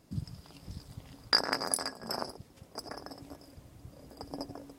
Rolling Bottle 03
Sounds made by rolling a small glass bottle across concrete.
bottle, glass, roll